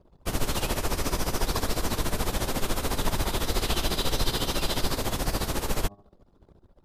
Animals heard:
Chestnut-sided Warbler, Ovenbird